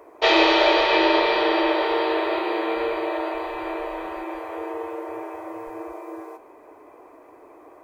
One-shot from Versilian Studios Chamber Orchestra 2: Community Edition sampling project.
Instrument: Percussion
Note: D#3
Midi note: 51
Midi velocity (center): 3197
Room type: Large Auditorium
Microphone: 2x Rode NT1-A spaced pair, AT Pro 37's overhead, sE2200aII close
Performer: Justin B. Belanger
midi-note-51, dsharp3